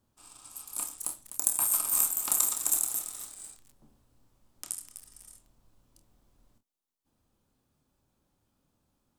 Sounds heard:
coin (dropping), domestic sounds and home sounds